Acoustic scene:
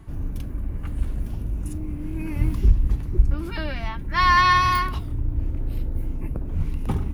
car